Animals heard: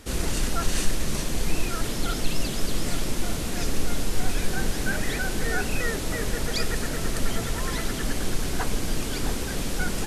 Erckel's Francolin, Hawaii Amakihi